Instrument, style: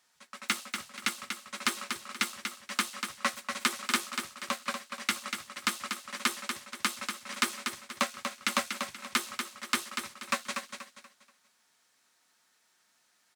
drum kit, neworleans